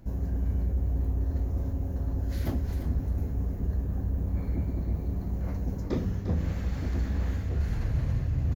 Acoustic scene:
bus